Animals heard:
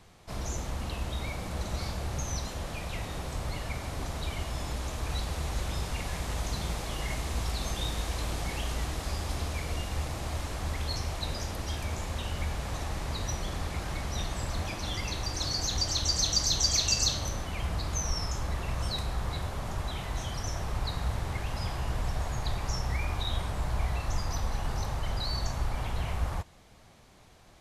Gray Catbird, Ovenbird